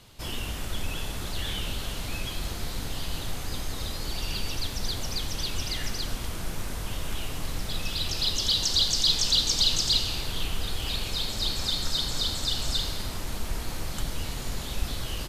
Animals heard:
Eastern Wood pewee, Ovenbird, Red-eyed Vireo, Scarlet Tanager